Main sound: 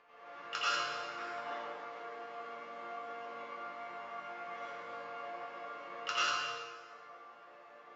valve